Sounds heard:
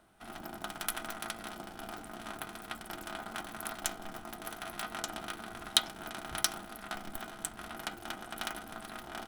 sink (filling or washing), water tap and faucet, domestic sounds and home sounds